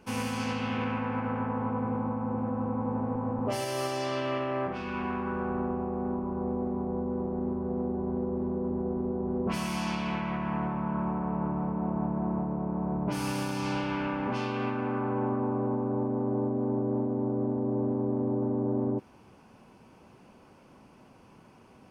synth organ2
organ synth line-
synth, organ, techno, house, pad, electro